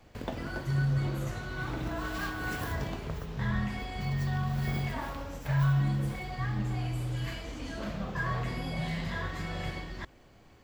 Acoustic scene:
cafe